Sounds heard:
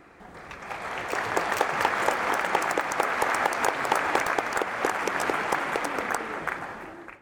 applause, human group actions